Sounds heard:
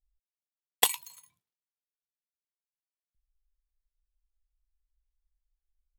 shatter, glass